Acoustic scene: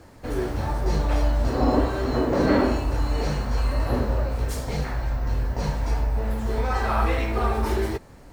cafe